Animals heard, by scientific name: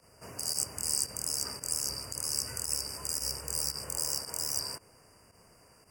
Eumodicogryllus bordigalensis